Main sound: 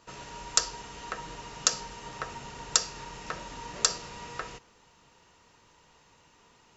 valve